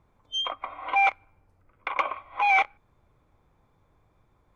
buzzer feeback
The feedback when hanging up the phone of a door buzzer. Recorded outdoor with a zoom H4 and a sennheizer long gun microphone.
buzzer, door